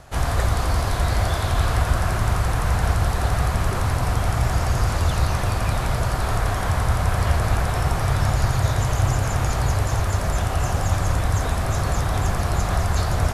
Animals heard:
unidentified bird